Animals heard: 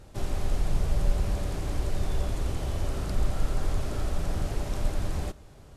American Crow